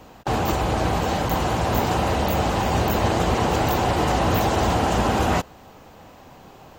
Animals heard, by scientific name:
Phaneroptera nana